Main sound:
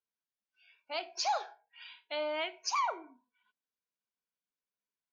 sneeze